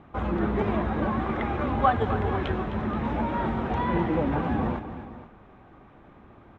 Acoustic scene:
park